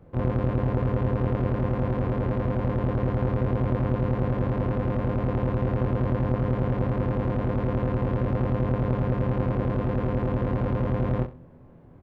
a dark cartoonish repetitive drone. Created on a Roland System100 vintage modular synth.